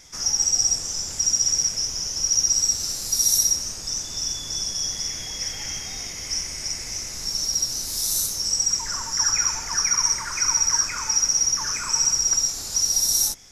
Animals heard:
Amazonian Grosbeak, Golden-crowned Spadebill, Plumbeous Antbird, Ruddy Pigeon, Thrush-like Wren